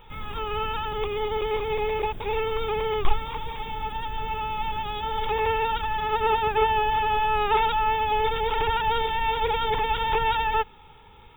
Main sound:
mosquito